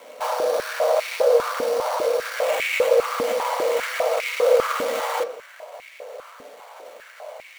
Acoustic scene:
street